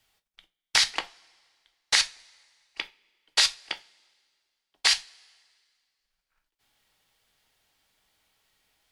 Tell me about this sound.
Aerosol Spray.R
The sound of an aerosol spray bottle being sprayed
sound-effect, Spray, Spritz